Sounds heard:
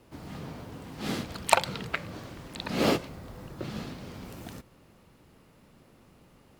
livestock and farm animals and working animals, animal